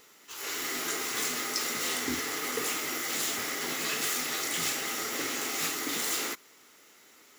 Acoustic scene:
restroom